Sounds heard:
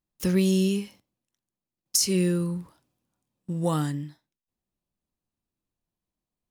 female speech and woman speaking, speech, human voice